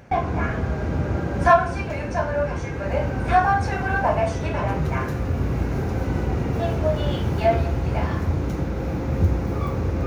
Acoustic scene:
subway